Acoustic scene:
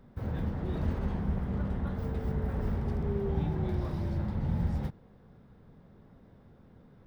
bus